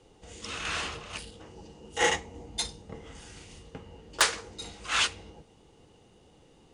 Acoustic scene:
kitchen